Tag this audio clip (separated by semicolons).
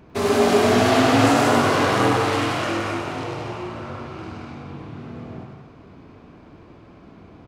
Drag-Racing; Engine; Race